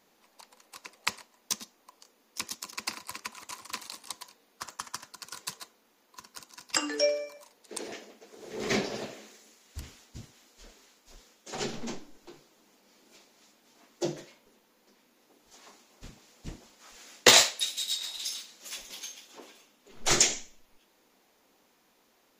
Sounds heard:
door open close, footsteps, keyboard typing, keychain, phone ringing